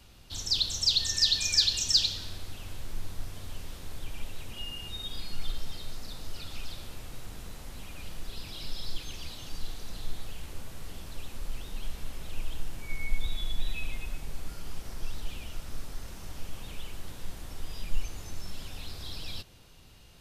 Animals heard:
Hermit Thrush, Mourning Warbler, Ovenbird, Red-eyed Vireo